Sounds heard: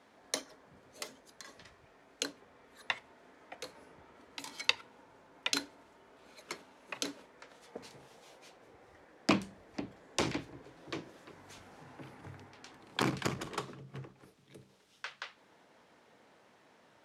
window open close